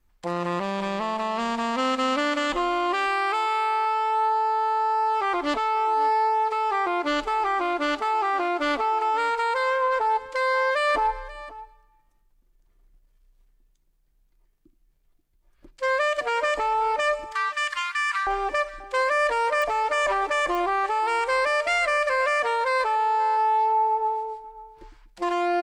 alto saxophone solo
alto, instrument, reed, saxophone